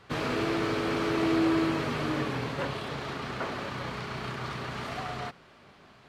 Industrial forklift hydraulics
Recorded on Marantz PMD661 with Rode NTG-2.
The sound of an industrial forklift moving its lifting arm.
building, construction, field-recording, industrial, machine, site